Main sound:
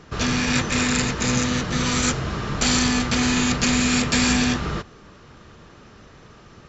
slide rail